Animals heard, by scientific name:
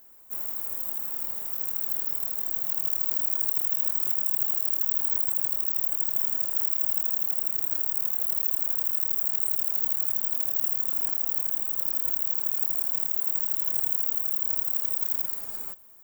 Conocephalus fuscus